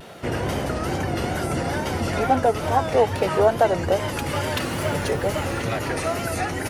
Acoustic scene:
car